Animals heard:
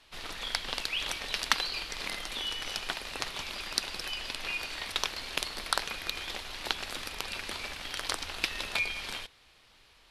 Apapane, Iiwi